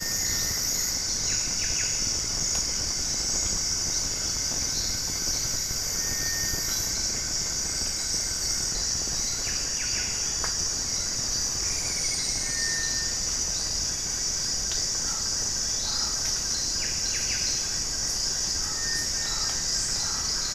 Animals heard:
Black-fronted Nunbird, Buff-breasted Wren, Mealy Parrot, unidentified bird